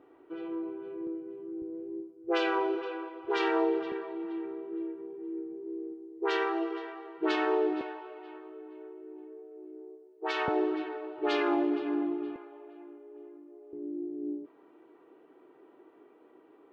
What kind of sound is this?
Em Synth chord progression
120 BPM midi synth chords in E-Minor, 8 measures and loop-able.
midi, Chords, chordprogression, Eminor, Synth, Progression, 120bpm